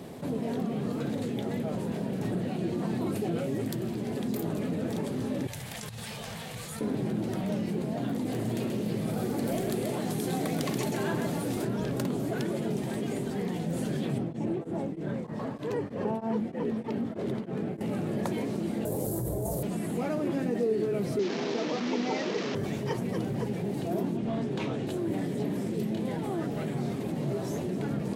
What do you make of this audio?
Audience waiting to a Musical in London